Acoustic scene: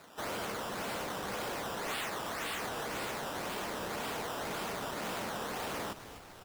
subway station